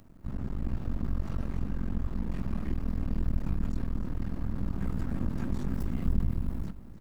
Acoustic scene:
car